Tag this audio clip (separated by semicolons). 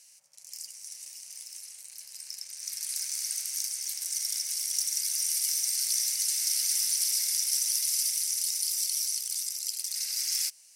clack; rustle; cactus; percussion; click; instrument; rain; rain-maker